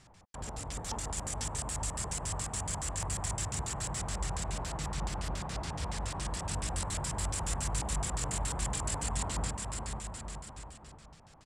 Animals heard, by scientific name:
Tettigonia cantans